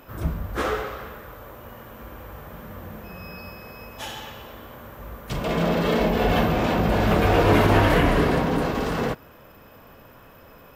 PB SFX ELEVADOR 02
Elevator sound recorded in Porto during a tv series shooting set between takes.
zoom f8
sennheiser MKH8060